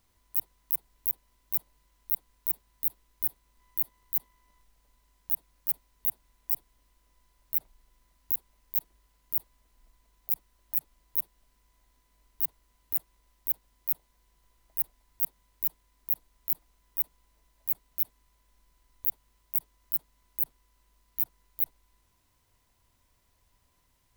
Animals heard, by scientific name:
Phaneroptera nana